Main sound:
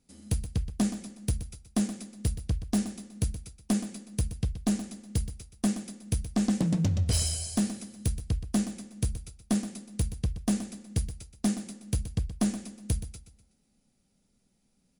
drums